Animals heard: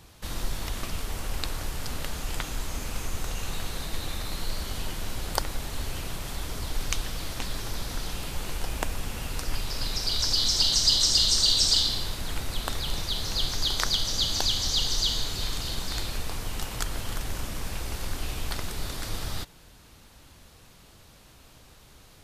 Black-and-white Warbler, Black-throated Blue Warbler, Ovenbird